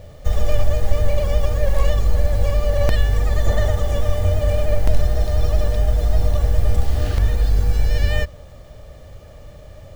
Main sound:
mosquito